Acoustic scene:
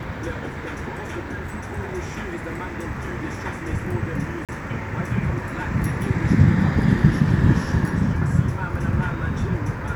street